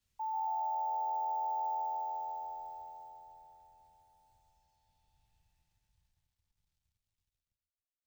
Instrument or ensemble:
vibraphone